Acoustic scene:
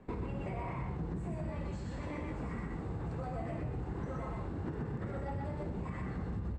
subway